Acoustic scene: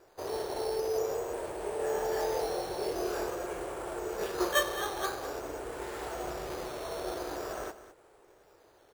crowded indoor